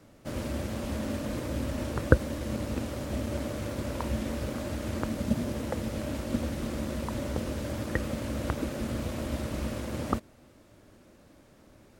Quiet bubbling and groaning on an empty stomach.
body, bubble, digestion, groan, gurgle, guts, human, intestines, liquid, stomach